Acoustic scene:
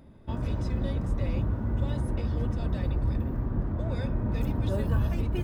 car